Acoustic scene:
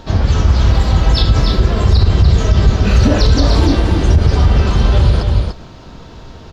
subway station